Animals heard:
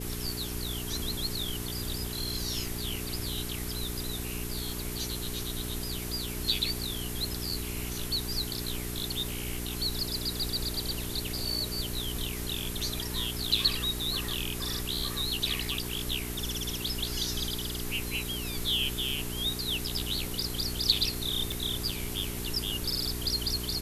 Eurasian Skylark, Hawaii Amakihi